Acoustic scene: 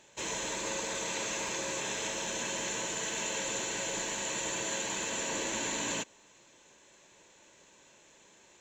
car